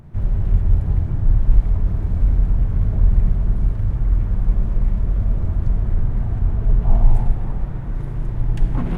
Ambience INT car drive traffic bridge audi quattro windows close rain drops on window (lisbon portugal)
Field Recording done with my Zoom H4n with its internal mics.
Created in 2017.
Ambience, audi, bridge, car, close, drive, drops, INT, lisbon, portugal, quattro, rain, traffic, window, windows